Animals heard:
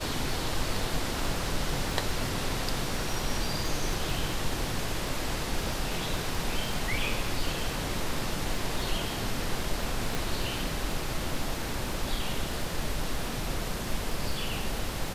Black-throated Green Warbler, Red-eyed Vireo, Rose-breasted Grosbeak